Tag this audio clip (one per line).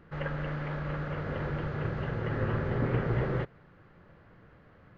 industrial
deep
noise
drone